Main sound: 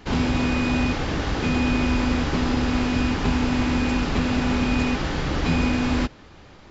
slide rail